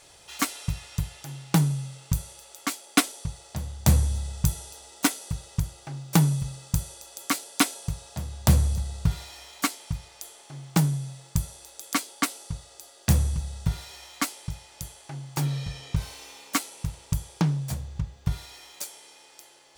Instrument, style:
drum kit, soul